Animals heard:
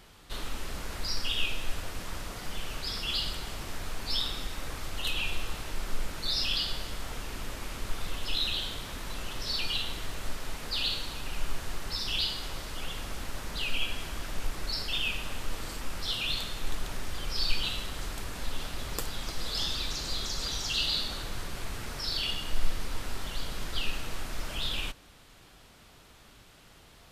Ovenbird, Red-eyed Vireo